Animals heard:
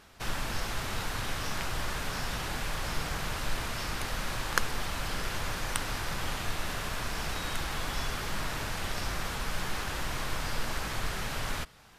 Black-capped Chickadee